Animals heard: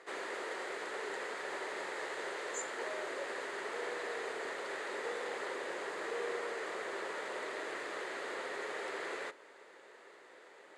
Mourning Dove, unidentified bird